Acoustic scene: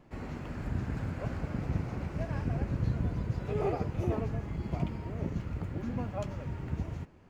street